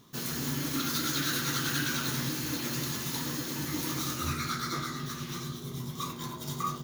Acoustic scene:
restroom